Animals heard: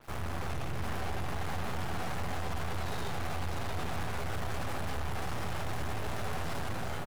Blue Jay, Red-winged Blackbird